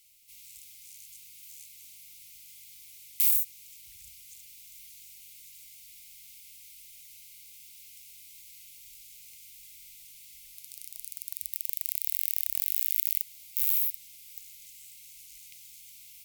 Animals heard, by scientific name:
Isophya speciosa